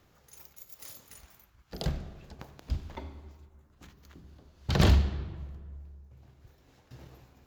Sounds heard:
door open close, footsteps, keychain